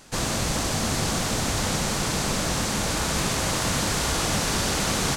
Extended recording of a windy day.
nature, wind, ambient, weather, environmental